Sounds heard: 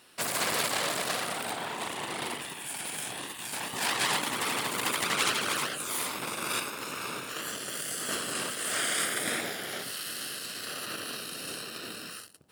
fire